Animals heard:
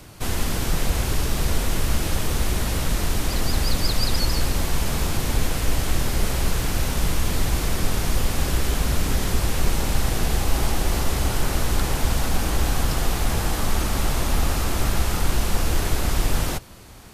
Yellow-rumped Warbler